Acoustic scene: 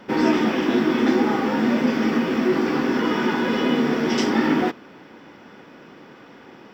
park